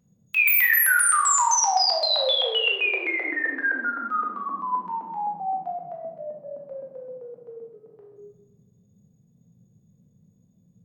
bleepy computer fallin' down
bleep, cartoon